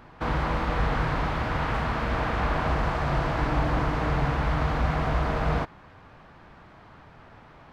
Binaural ambience outdoor alley patio next to highway
8.5 minutes of sitting on a patio next to busy I-35 at night. 'Binaural'-esque rig using micbooster clippy lavs stuck into silicone ears into a Zoom H6.
primo, street, field-recording, micbooster, cars, road, street-noise, alley, interstate, binaural, turnpike, city-noise, overpass, noise, ambience, wind, em272, stereo, urban, patio, highway, traffic, city, clippy, outdoor